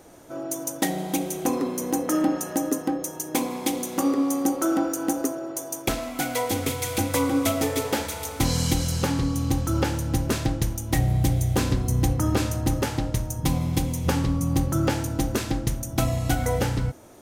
Exploration Song
A happy and adventurous ambient world song with exotic use of different instruments.
Hifi, suitable for professional projects.